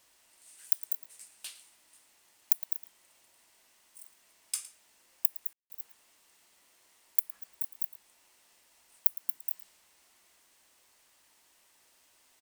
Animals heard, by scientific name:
Leptophyes laticauda